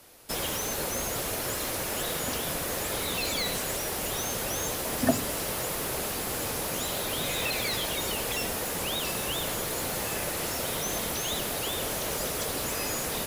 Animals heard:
African Gray Flycatcher, Red-backed Scrub-Robin, White-headed Buffalo-Weaver